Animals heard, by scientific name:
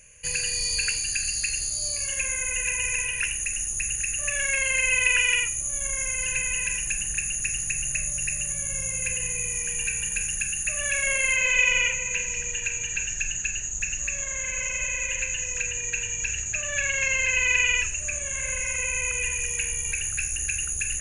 Elachistocleis matogrosso, Leptodactylus podicipinus, Physalaemus albonotatus